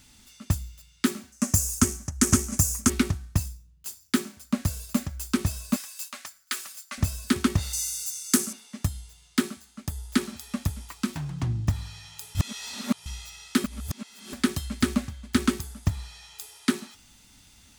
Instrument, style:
drum kit, funk